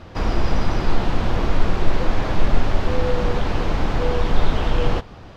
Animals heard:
Mourning Dove, Purple Finch, Yellow-rumped Warbler